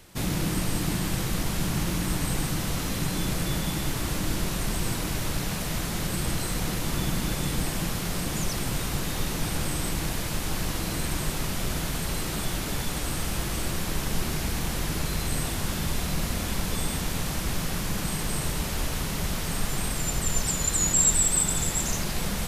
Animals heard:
Golden-crowned Kinglet, Mountain Chickadee